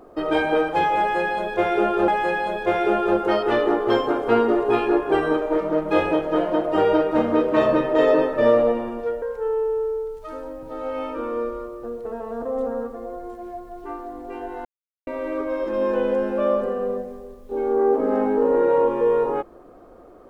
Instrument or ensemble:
wind octet